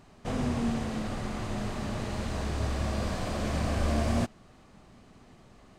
A large truck (a garbage truck if I remember right) driving by. In stereo